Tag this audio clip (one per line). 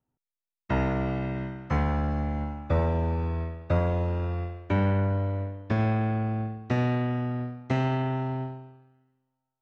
piano
c
scale
major